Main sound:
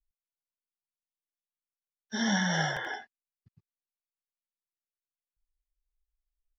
sigh